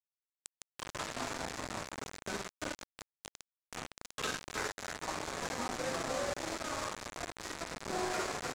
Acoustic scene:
restaurant